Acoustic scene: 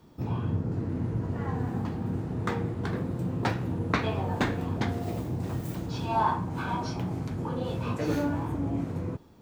elevator